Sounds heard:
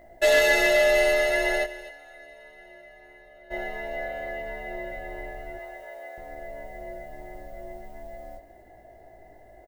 crash cymbal, cymbal, percussion, musical instrument, music